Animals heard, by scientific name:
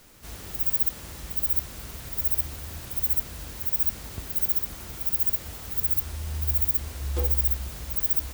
Platycleis albopunctata